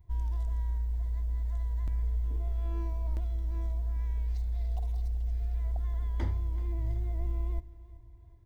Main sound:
mosquito